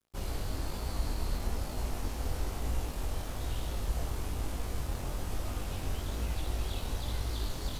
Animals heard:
Ovenbird, Pine Warbler, Red-eyed Vireo